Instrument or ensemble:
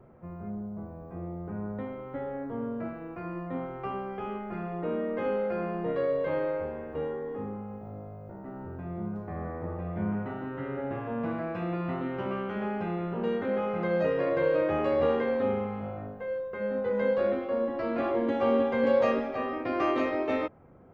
solo piano